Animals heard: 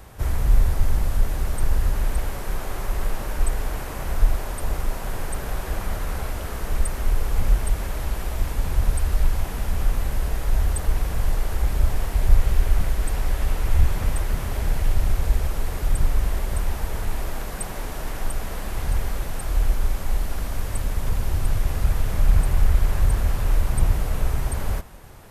White-crowned Sparrow